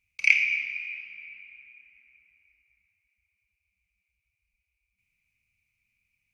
Monofrosch mit Hall
Made with a percussion-instrument called 'Holzfrosch', a Guiro-like frog. With lots of (mono-)reverb.
Instrument, Percussion, Small, Wooden